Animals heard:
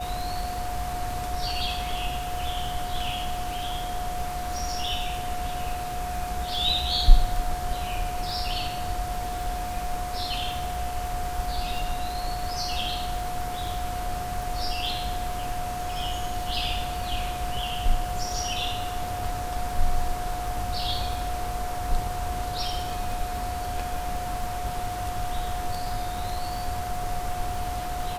Black-throated Green Warbler, Eastern Phoebe, Eastern Wood pewee, Red-eyed Vireo, Scarlet Tanager